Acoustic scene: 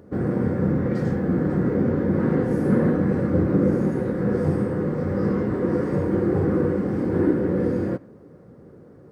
subway